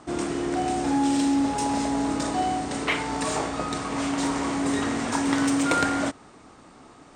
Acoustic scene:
crowded indoor